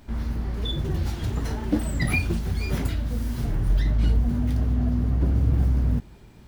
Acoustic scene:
bus